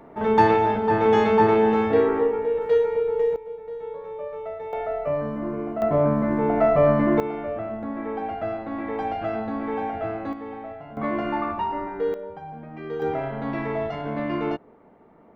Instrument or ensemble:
solo piano